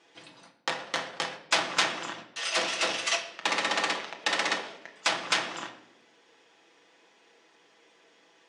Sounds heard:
gunshot and gunfire, explosion